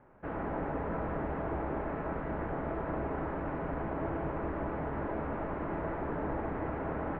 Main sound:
fan